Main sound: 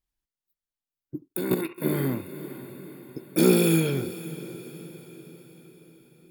throat clearing